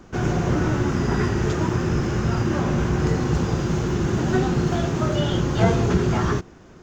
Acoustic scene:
subway